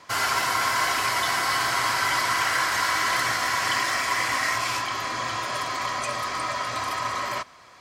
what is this
Flushing toliet
intermediate, sound